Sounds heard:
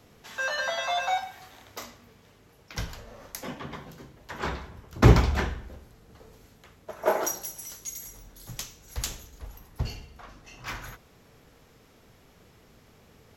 bell ringing, door open close, footsteps, keychain, toilet flushing